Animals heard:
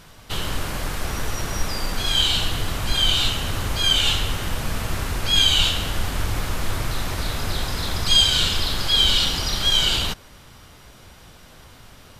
Black-throated Green Warbler, Blue Jay, Ovenbird